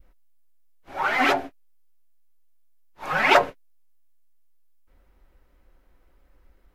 JBF Finger on speaker coverEdit
finger speaker cover
cover, finger, speaker